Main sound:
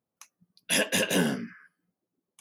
throat clearing